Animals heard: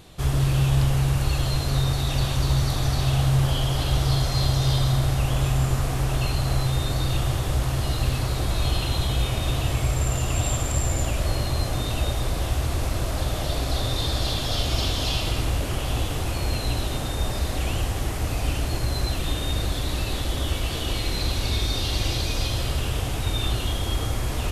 Black-capped Chickadee, Cedar Waxwing, Ovenbird, Red-eyed Vireo, Veery